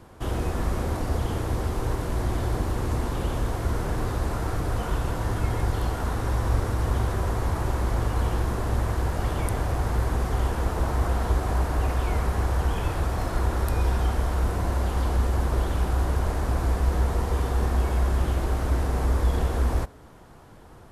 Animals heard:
unidentified bird